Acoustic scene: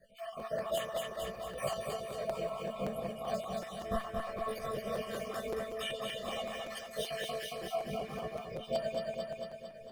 cafe